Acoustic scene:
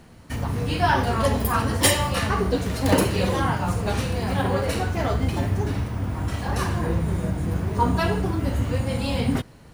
restaurant